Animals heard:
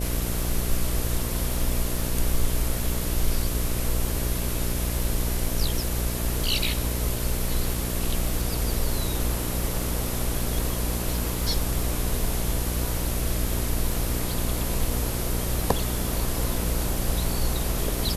Eurasian Skylark, Hawaii Amakihi, House Finch